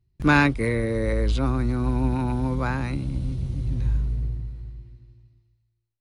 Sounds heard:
singing, human voice